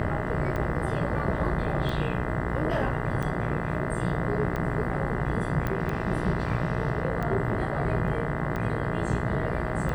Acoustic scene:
subway